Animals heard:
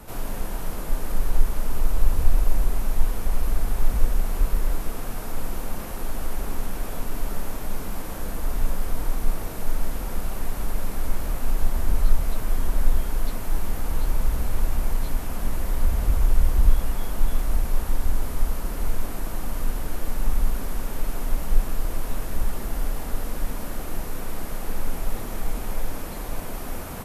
Gray-crowned Rosy-Finch, Rock Wren